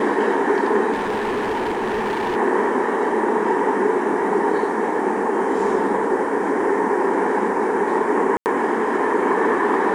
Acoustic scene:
street